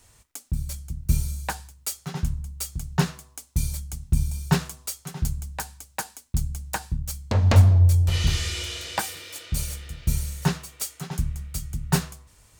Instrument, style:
drum kit, funk